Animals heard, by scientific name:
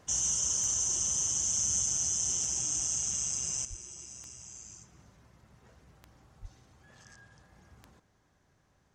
Cicada barbara